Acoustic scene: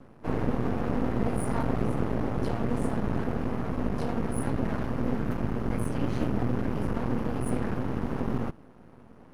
subway